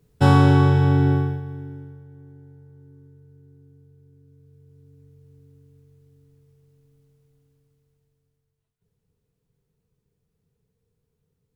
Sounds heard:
acoustic guitar, strum, guitar, plucked string instrument, musical instrument, music